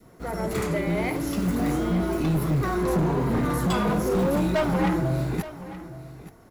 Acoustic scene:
restaurant